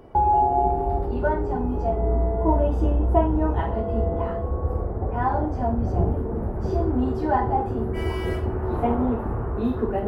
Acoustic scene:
bus